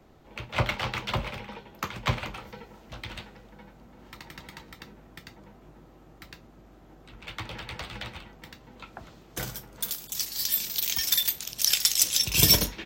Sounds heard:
keyboard typing, keychain